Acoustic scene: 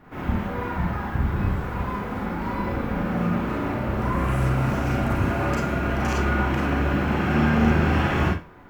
street